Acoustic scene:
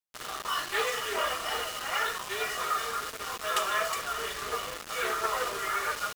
crowded indoor